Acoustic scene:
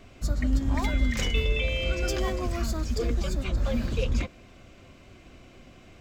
car